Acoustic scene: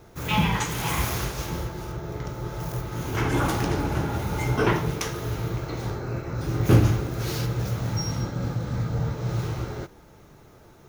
elevator